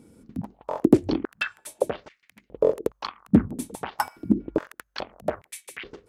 slugs on the train
machines, industrial, techno, minimal